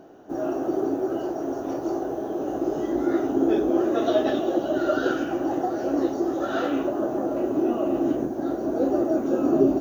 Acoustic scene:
park